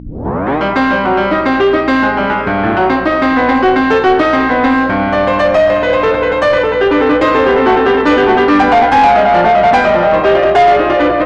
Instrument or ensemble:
solo piano